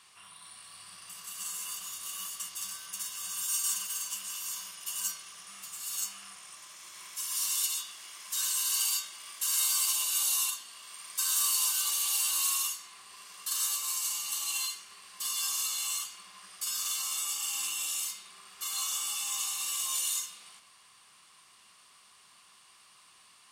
Metal disc grinder cutting concrete recorded outdoors, from a 3 meters (9ft) distance.
Zoom H6
XY stock microphones